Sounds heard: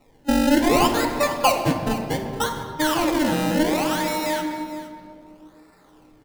wind instrument and woodwind instrument, musical instrument, music